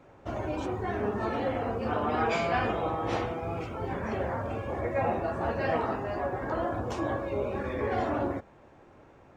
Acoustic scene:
cafe